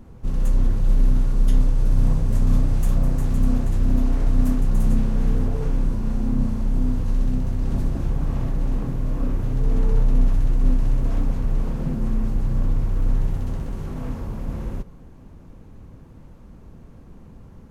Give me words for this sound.
elevator noise
elevator, mechanic, noise